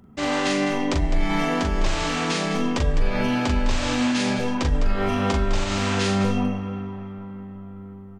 Sad Loop #1
A sad loop made in FL Studio. Sound inspired by Temple of the Dog's song "Hunger Strike".
version, temple-of-the-dog, beat, synth, loop, 90s, electronic, music, loops, arp, hunger-strike, relax, string, keys, arpeggio, violin, drums, hope, sad, sustain, sadness, chorus, song, hit, improvised